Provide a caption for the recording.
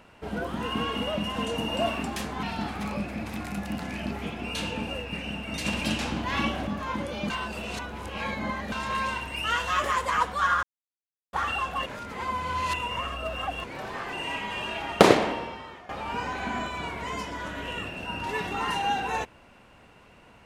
Protests in Chile 2019. The police arrive and the protesters calm down 02
Protests in Chile 2019. The police arrive and the protesters calm down, then face each other slightly 02
2019, arrive, Chile, down, face, other, police, protesters, slightly, The, then